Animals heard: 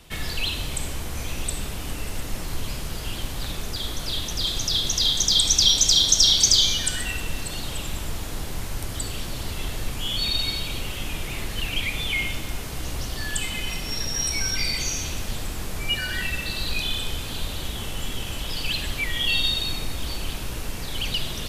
Black-throated Green Warbler, Eastern Wood pewee, Ovenbird, Red-eyed Vireo, Veery, Wood Thrush